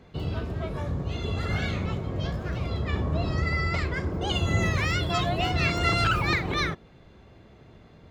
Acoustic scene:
residential area